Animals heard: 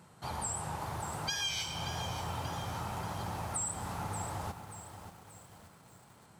Blue Jay, White-throated Sparrow